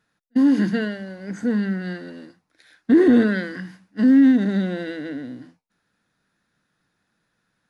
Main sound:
sniff